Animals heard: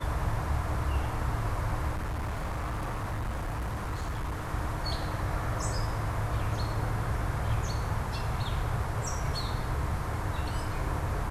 Gray Catbird